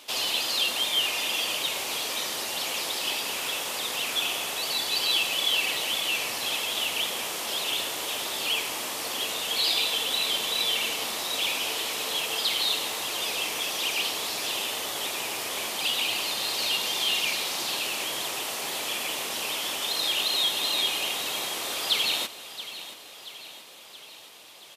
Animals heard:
Blue-headed Vireo, Chestnut-sided Warbler, Hermit Thrush, Ovenbird, Red-eyed Vireo, Veery